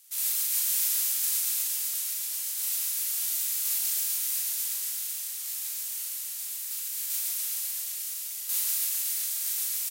This sample is part of the "Space Drone 3" sample pack. 1minute of pure ambient space drone. Shaker like noises.
ambient, drone, reaktor, soundscape, space